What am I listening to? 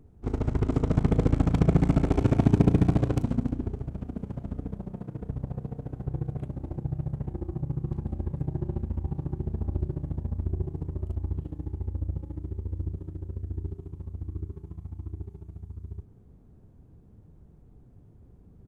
SRS Designed Helicopter Passby
Made by using a recording of a plastic object vibrating on a floor tom after playing back 80Hz out of a subwoofer. I just processed it with Vari-Fi, Waves Doubler and Frequency Shifter, it had a nice natural doppler sound to it in the recording as the object slid down the floor tom.